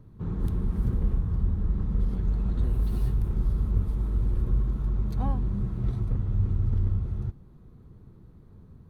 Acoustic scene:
car